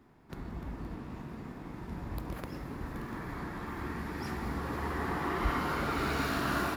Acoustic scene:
residential area